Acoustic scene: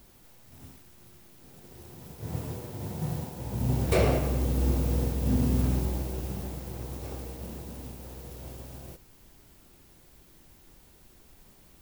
elevator